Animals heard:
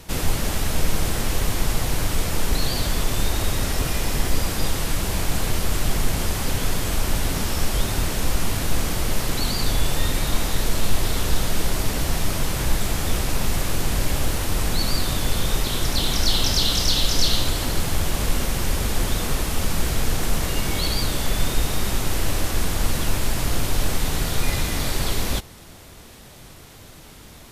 Black-throated Green Warbler, Eastern Wood pewee, Ovenbird, Wood Thrush